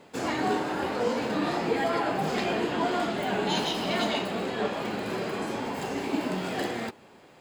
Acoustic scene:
restaurant